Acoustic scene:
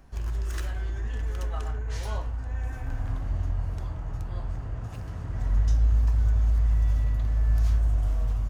bus